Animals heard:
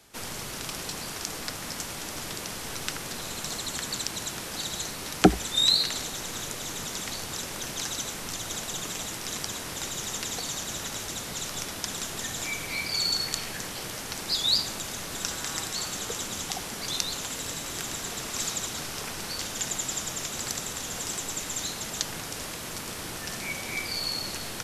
Apapane, Hawaii Akepa, Iiwi, Warbling White-eye